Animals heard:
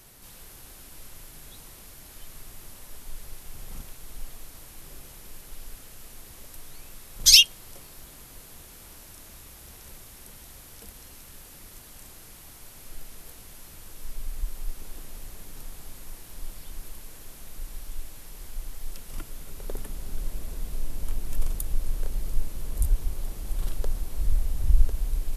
Hawaii Amakihi